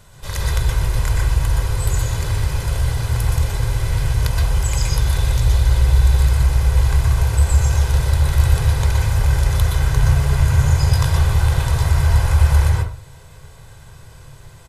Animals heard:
Black-capped Chickadee